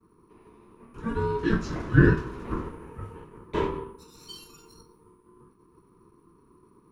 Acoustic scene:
elevator